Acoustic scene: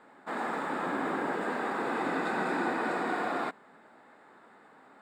subway station